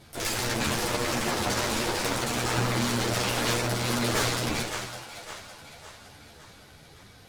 Garagedeur-Sluiten2
Sluiten van een Garagedeur. Closing a garage door
sluiten, deur